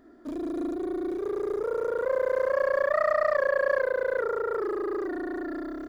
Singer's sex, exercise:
female, scales